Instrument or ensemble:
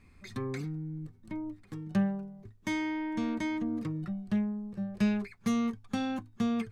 acoustic guitar